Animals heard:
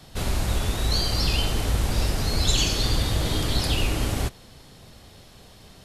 American Goldfinch, Black-capped Chickadee, Eastern Wood-Pewee, Red-eyed Vireo